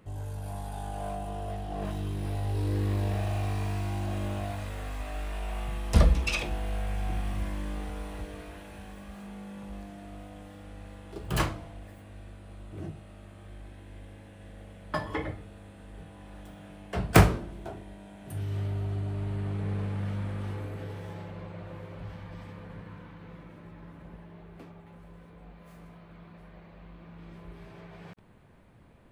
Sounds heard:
coffee machine, cutlery dishes, door open close, microwave